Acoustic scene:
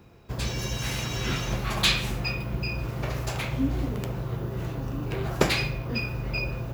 crowded indoor